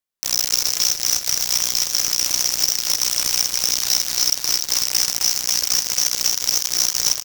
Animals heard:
Gray Antwren, Piratic Flycatcher, Pygmy Antwren, unidentified bird